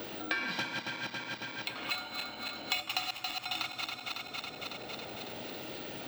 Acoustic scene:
kitchen